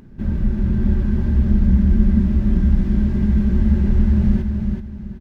central heating boiler from the 5th floor
Central heating boiler switching on and working for about 4 mins,recorded from the 5th floor of my appartment with sennheiser mkh-416, shure fp 33 mixer into a mz-r410 mini disc.
Very low frequency recorded in high levels,two maybe three different mic placements,enjoy...
energy, 416, minidisc, high, lowfrequency, 33, mkh, fp, boiler